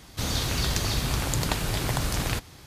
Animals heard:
Ovenbird, Red-eyed Vireo